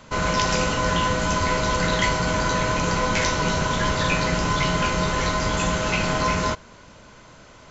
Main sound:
pump